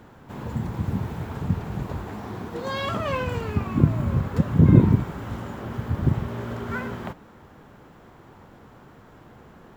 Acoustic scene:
residential area